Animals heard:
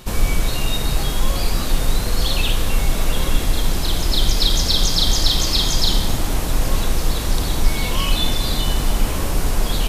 Eastern Wood pewee, Hermit Thrush, Ovenbird, Red-eyed Vireo